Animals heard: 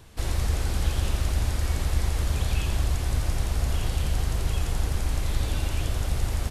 Red-eyed Vireo